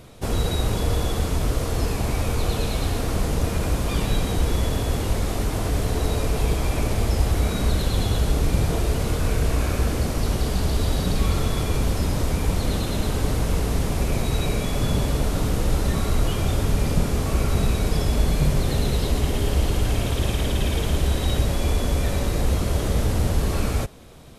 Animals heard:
Black-capped Chickadee, Eastern Towhee, unidentified bird